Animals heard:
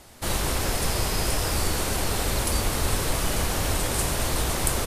Orange-crowned Warbler